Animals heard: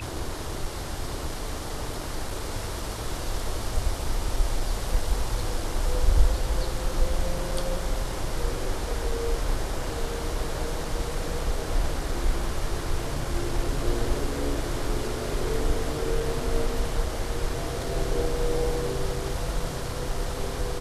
American Goldfinch